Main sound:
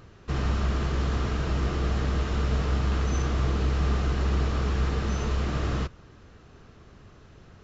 fan